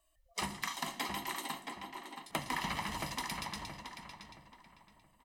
Glass Door Open/Close
This was made recording doors around my university. I used a ZoomH1 and edited in Audition.
metal, doors, push, handle-bar, glass-door